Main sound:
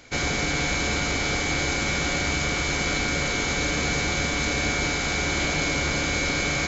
pump